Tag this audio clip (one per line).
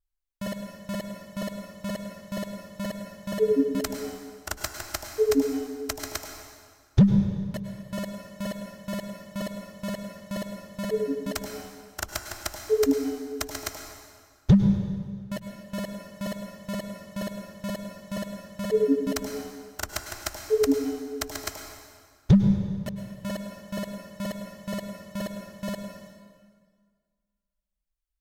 buttons
clicker
pitch